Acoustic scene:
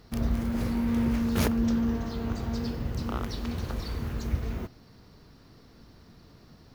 park